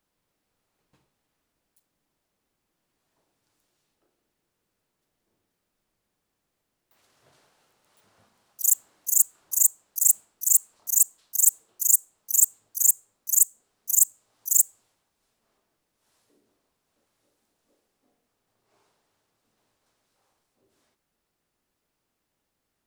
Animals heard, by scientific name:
Pholidoptera macedonica